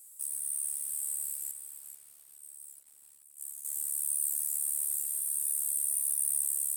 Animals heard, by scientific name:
Bradyporus oniscus